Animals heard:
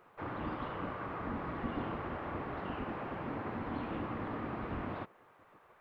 Red-eyed Vireo